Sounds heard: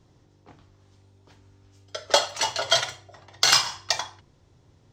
cutlery dishes, footsteps